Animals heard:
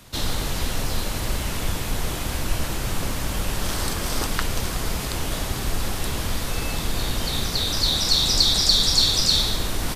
Hermit Thrush, Ovenbird